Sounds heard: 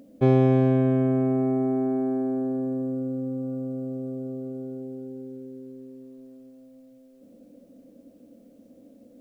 keyboard (musical), musical instrument, music